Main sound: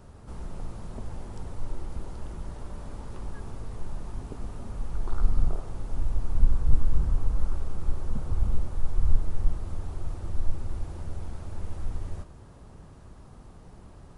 helicopter